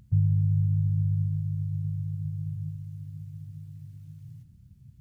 22 in. Asian Gong
A antique Asian Gong 22" approx.100 hertz (G2-Ab2)